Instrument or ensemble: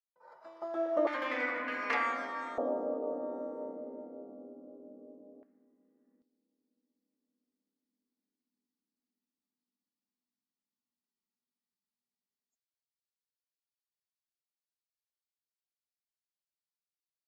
dan tranh